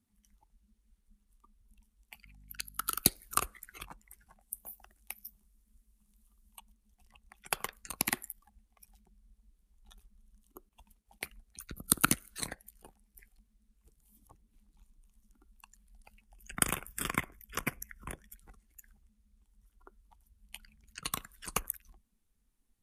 Dog Eating Individual Treats - Crunch Crunch Crunch
Recorded on an iPhone right next to his mouth, but excellent quality.
Nice quiet background noise too.
Great chomping noise.....Nom nom nom nom.
treats, crunch, dog, chomp, eating, individual